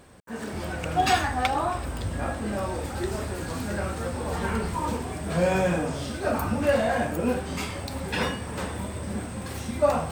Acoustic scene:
restaurant